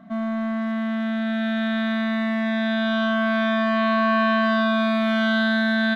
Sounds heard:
wind instrument and woodwind instrument, musical instrument, music